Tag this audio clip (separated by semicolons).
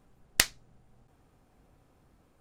Slap; Fight; Punch; Hit